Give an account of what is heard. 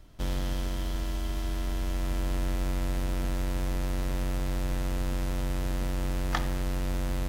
An emulation of a light saber from the movie Star Wars. Made by timestretching and reversing several cello samples. The background hum is a low pitched square wave generated by the 3xOsc in FL Studio. At the beginning, the lightsaber is switched on. That sound was made by lightly clicking two drumsticks together. I will upload that sample soon.